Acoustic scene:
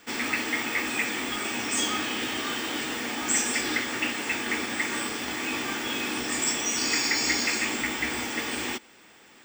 park